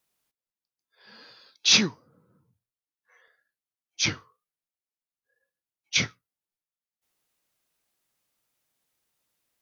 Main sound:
sneeze